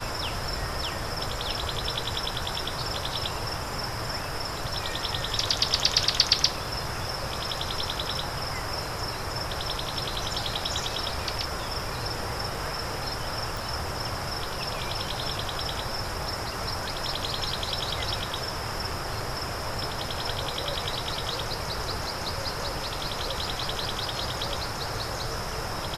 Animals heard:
Black-backed Puffback